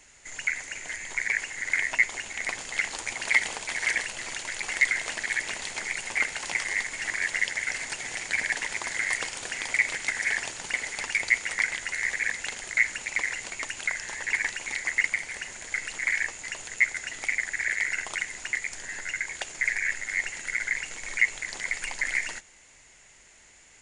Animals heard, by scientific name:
Leptodactylus podicipinus, Pithecopus azureus